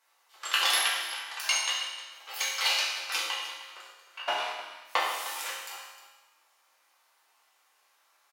made by Natalia Belyaeva Sapere Aude -taking sword from ritter knight